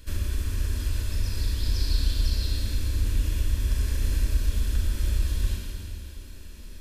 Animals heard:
Common Yellowthroat, Ovenbird, Red-eyed Vireo